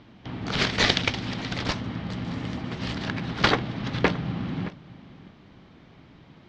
sorting through mail
crinkle, mail, shuffling-papers